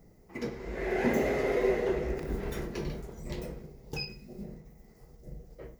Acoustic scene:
elevator